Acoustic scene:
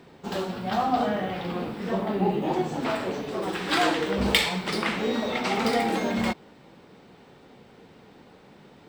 crowded indoor